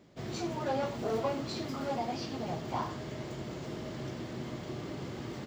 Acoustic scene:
subway